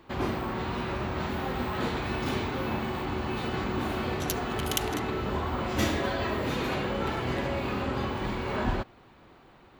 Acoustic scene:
restaurant